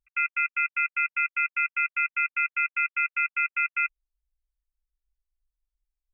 Phone Off-Hook Tone
Pulsing tone generated when landline phone is left off the hook. Beeping sound reminding you to hang up the phone. Created from scratch using signal generators.
Alert, Phone-Off-The-Hook, Hang-Up, Beep